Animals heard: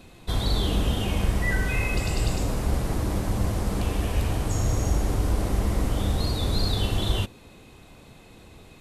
Veery, Wood Thrush